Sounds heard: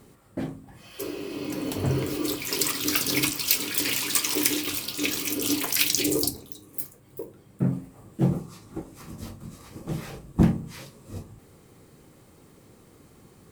footsteps, running water